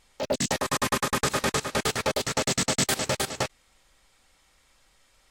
Psy Trance Loop 145 Bpm 08
goa, Loop, Psy, psytrance, Trance